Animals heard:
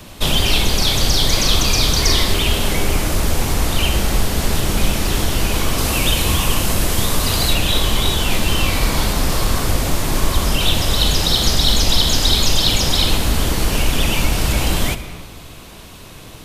Common Raven, Ovenbird, Red-eyed Vireo, Rose-breasted Grosbeak, Veery